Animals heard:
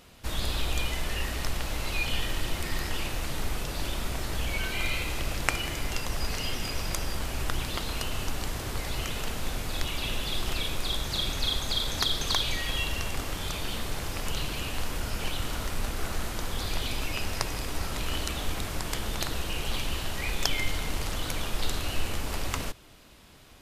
American Crow, American Robin, Ovenbird, Red-eyed Vireo, Wood Thrush, Yellow-rumped Warbler